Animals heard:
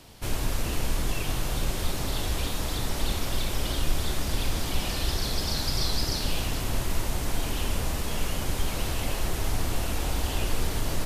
Ovenbird, Red-eyed Vireo